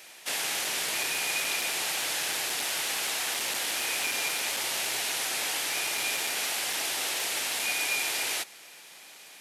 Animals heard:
Tufted Titmouse